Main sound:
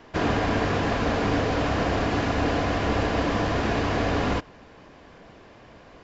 fan